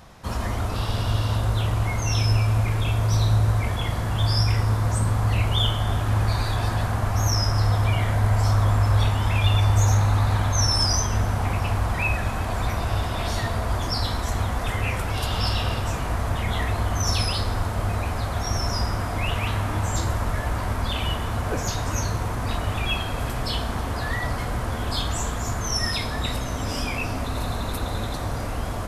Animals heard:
Gray Catbird, Red-winged Blackbird